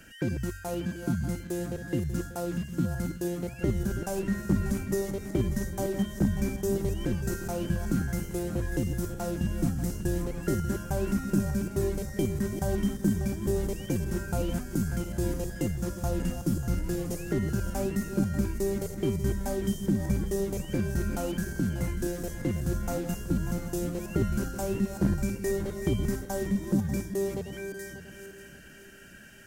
Happy Horror
hardcore, hardtek, horro